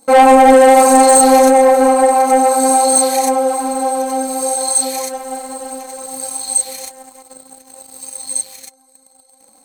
A very dark and brooding multi-sampled synth pad. Evolving and spacey. Each file is named with the root note you should use in a sampler.
dark, granular, multi-sample, ambient, multisample, synth